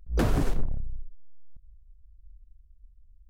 Laser Impact
Bang, Blaster, Fire, Gun, Gunshot, Heavy, Laser, Light, Loud, Machine, Pew, Pulse, Rifle, Rikochet, SciFi, Shoot, Shot, videgame